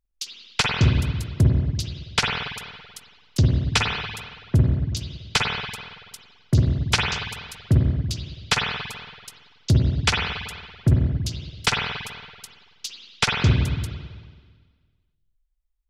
76 BPM LOFI DRUM(2) LOOP
BPM, chill, hiphop, lofi, drums, 76, Loop, Loops, pack, drum, samples, sample, music